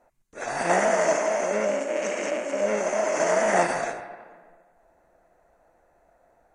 Magic Death
Evil being defeated.
monster, magic, death, evil, demonic